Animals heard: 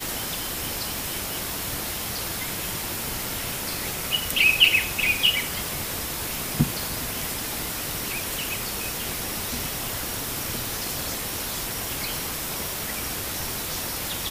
Common Bulbul